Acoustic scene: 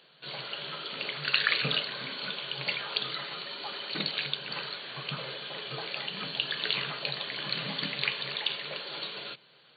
restroom